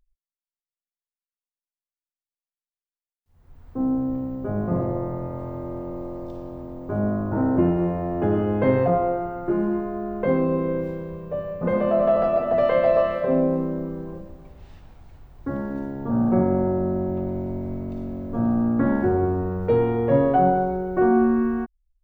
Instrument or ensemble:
solo piano